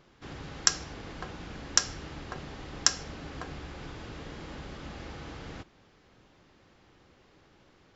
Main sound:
valve